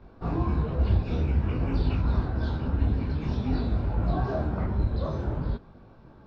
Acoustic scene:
residential area